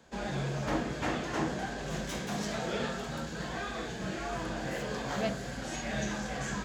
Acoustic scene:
crowded indoor